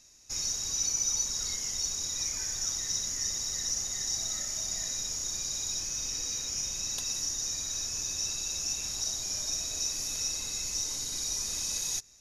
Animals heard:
Black-faced Antthrush, Black-tailed Trogon, Goeldi's Antbird, Hauxwell's Thrush, Mealy Parrot, Plumbeous Pigeon, Thrush-like Wren